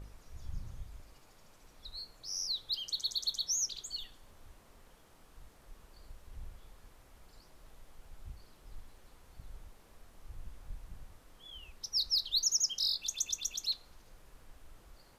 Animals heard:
Dusky Flycatcher, Fox Sparrow, Wilson's Warbler